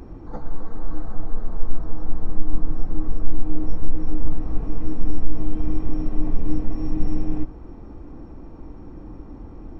18 ca pad empty city
empty city street suspense drama
ambiance, ambience, ambient, atmo, atmos, atmosphere, atmospheric, city, fi, general-noise, music, sci, sci-fi, score, soundscape, white-noise